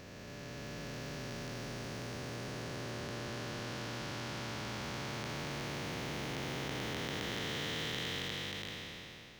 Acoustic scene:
residential area